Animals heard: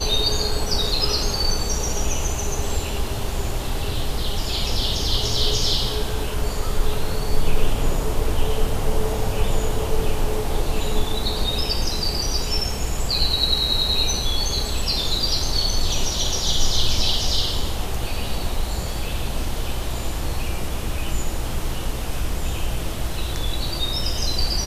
American Crow, Black-capped Chickadee, Eastern Wood pewee, Ovenbird, Red-eyed Vireo, Winter Wren